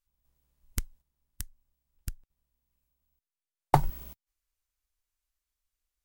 Pops, Snaps, mouth bubble pop sounds, and 2 Mic knocks at the end. They are in order from loudest to lower sounding.Good for funny cartoon animation. The type of sound you might use when a thought bubble or light bulb shows up over a character's head.Recorded using an Audio Technica AT4033/CL studio Mic.
snaps, sounds